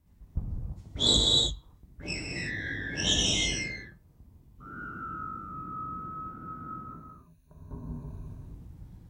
Recording of breathing in plastic tube.